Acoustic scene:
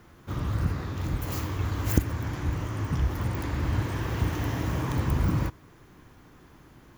street